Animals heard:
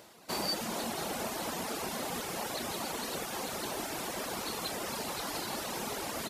Black-throated Blue Warbler, Black-throated Green Warbler, Red Crossbill